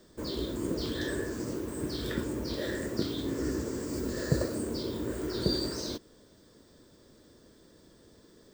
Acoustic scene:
park